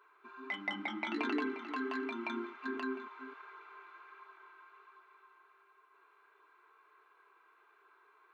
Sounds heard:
marimba and xylophone, mallet percussion, percussion, musical instrument, music